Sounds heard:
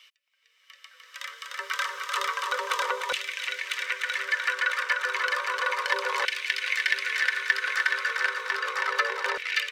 wind chime, chime, bell